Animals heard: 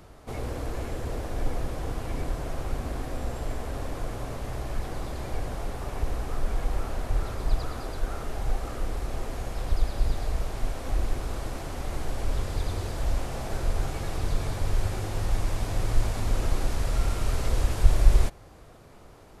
American Goldfinch, White-breasted Nuthatch